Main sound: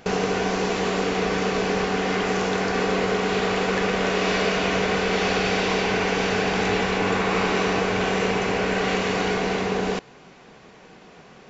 pump